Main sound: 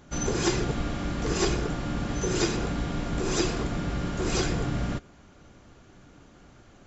slide rail